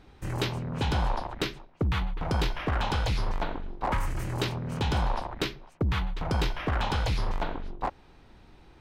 Massive Loop -39
An experimental loop with a melodic bass touch created with Massive within Reaktor from Native Instruments. Mastered with several plugins within Wavelab.
drumloop, minimal, loop, experimental, 120bpm